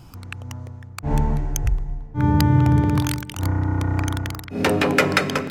Cellar Cello & Waterphones
Formatted for use in the Make Noise Morphagene. The most apt title perhaps. A suite for, well, cellos and waterphones. Creepy and unusual. Pairs well, with my 100% favorite Morphagene feature, its improvement with SLOWWWWW subtle pitch/timing shifting. A real creepy crawlly reel...
cello, mgreel, morphagene, timestretch, waterphone